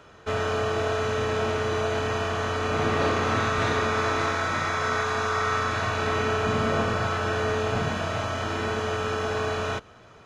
Machine Hum Dirty
The sound of a machine humming as a background sound. This version is not processed with EQ resulting in a more 'gritty' and 'dirty' sound.
dirty, fridge, hum, machine, refrigerator